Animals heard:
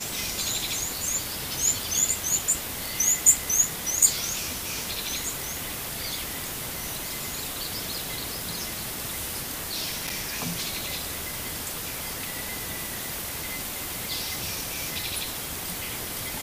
Red-cheeked Cordonbleu